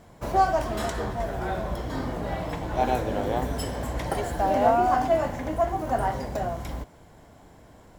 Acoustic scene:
restaurant